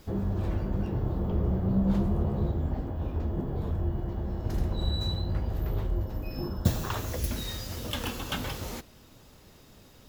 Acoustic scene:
bus